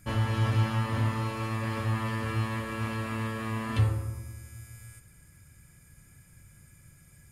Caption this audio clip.
weak electric - weak electric
Electric shaver, metal bar, bass string and metal tank.
processing, motor, tank, metal, engine, shaver, metallic, electric, Repeating